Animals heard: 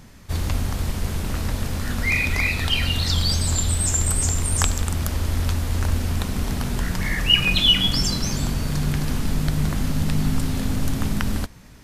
Black-throated Green Warbler, Blackburnian Warbler, Ovenbird, Swainson's Thrush